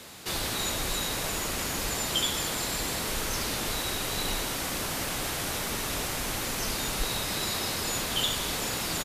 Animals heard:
Golden-crowned Kinglet, Mountain Chickadee, Western Tanager, Yellow-rumped Warbler